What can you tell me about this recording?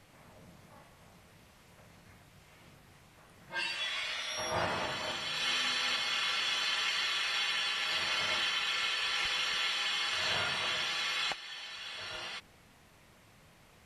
strange loop performance2 081210
08.12.2010: about 20.40 the Strange Loop performance: audio-video-dance performance. Poznan, Ratajczaka street, in Theatre of the Eighth Day seat.
feedback, field-recording, music, noise, performance, poland, poznan, sounds, stage, theatre